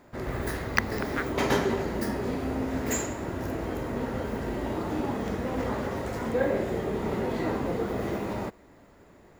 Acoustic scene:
cafe